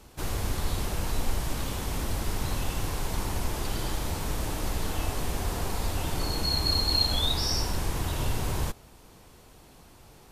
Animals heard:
Black-throated Green Warbler, Red-eyed Vireo